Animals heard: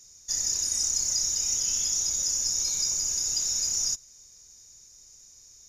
Buff-throated Saltator, Goeldi's Antbird, Rufous-fronted Antthrush, Spot-winged Antshrike